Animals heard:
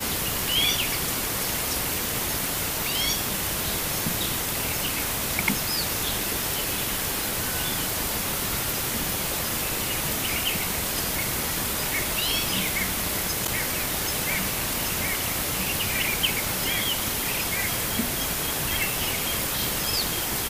Common Bulbul, Gray-backed Camaroptera, White-bellied Go-away-bird